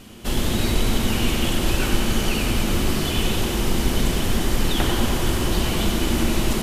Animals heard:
Blue-headed Vireo, Eastern Wood pewee